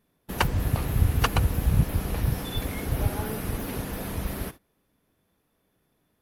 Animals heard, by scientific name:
Yoyetta spectabilis